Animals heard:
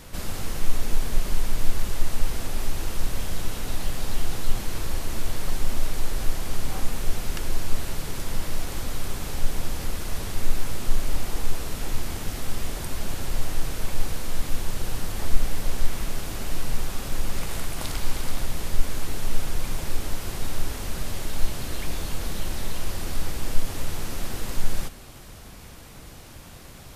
Ovenbird